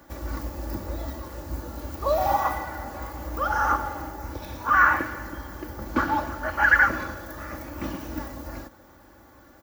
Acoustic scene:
residential area